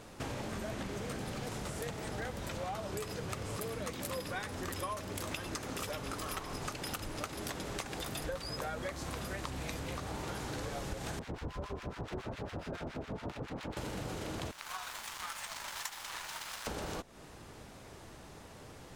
Horse Buggy Tour Guide New Orleans
Recorded with an H4n Zoom in the French Quarter New Orleans.